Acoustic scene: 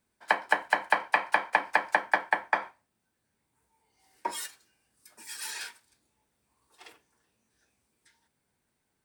kitchen